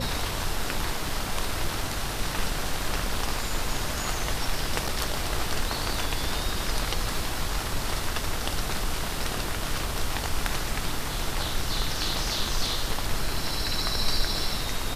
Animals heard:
Brown Creeper, Eastern Wood pewee, Ovenbird, Pine Warbler